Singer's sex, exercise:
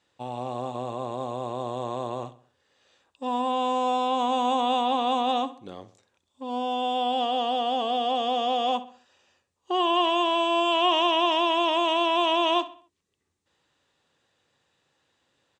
male, long tones